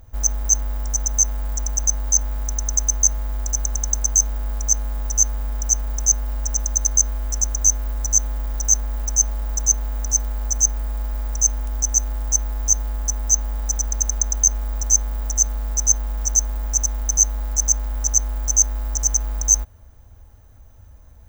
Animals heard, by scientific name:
Zvenella geniculata